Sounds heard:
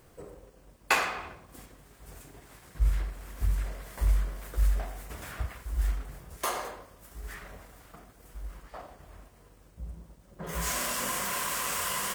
door open close, footsteps, light switch, running water